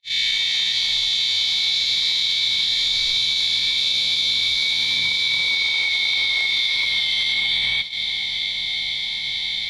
Tried making a sound which a gas grenade could make. Made with hissing in to the microphone and changing pitch and speed a little!